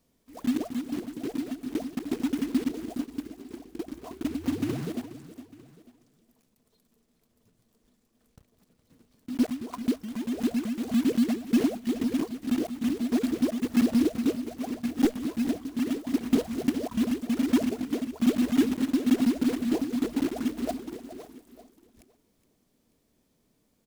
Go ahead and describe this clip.
Bubbles of a little underground stream below a rock in the forest near Bolzano/Italy, H2 built-in micro
bubble, bubbles, creek, field-recording, nature, river, stream, water